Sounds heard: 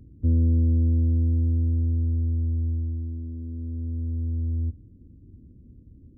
bass guitar, guitar, plucked string instrument, musical instrument, music